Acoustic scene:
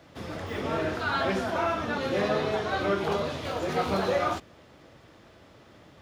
crowded indoor